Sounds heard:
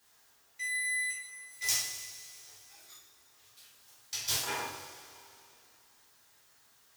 cutlery dishes, microwave